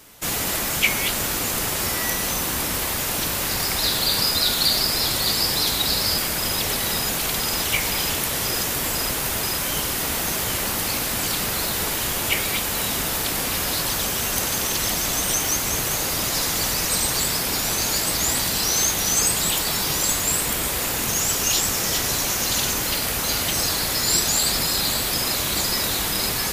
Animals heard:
Red-cheeked Cordonbleu, Red-faced Crombec